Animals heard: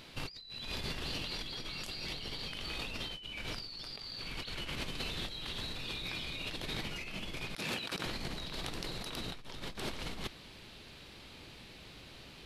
Apapane, Hawaii Amakihi, Red-billed Leiothrix